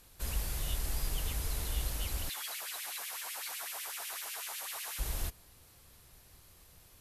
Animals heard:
Eurasian Skylark